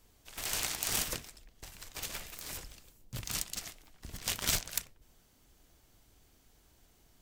Lifting up, setting back down and handling a plastic bag.
Recorded using a Zoom H6 with the shotgun capsule.
The is a raw recording but in some cases this recording may sound better if you cut away some of the lowest frequencies. This i believe will make the recording sound like it was recorded further away from the plastic bag as the recording may contain some low frequencies since it was recorded quite close to the plastic bag.